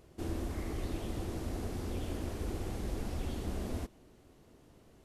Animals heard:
Red-eyed Vireo